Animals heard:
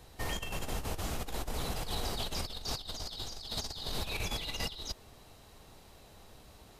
Ovenbird, Wood Thrush